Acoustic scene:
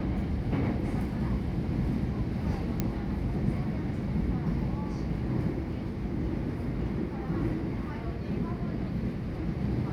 subway